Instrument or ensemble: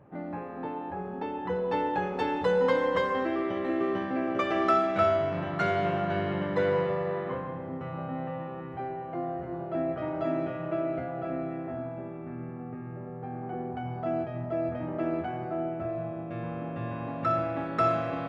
solo piano